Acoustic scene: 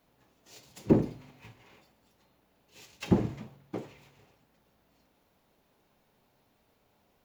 kitchen